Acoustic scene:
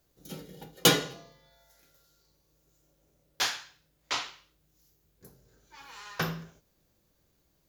kitchen